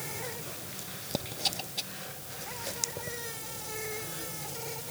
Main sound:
mosquito